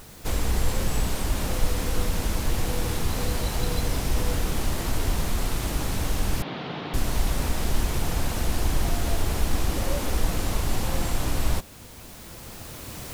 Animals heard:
Golden-crowned Kinglet, Yellow-rumped Warbler